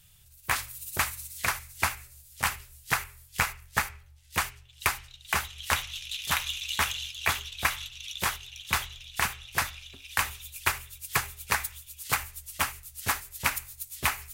Jerusalema 124 bpm - Percussion
This is a mix of my percussion recordings to the song Jerusalema by Master KG.
Contains: djembe x 4 (2x doubled), shaker, shekere, TheNight, cowbell, Birds.